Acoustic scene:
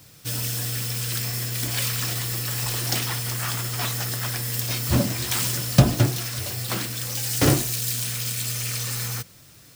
kitchen